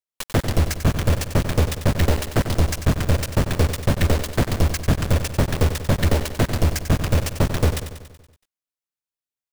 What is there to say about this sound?
Drum Loop 3 - 119 Bpm
119, loop, drum, 3, bpm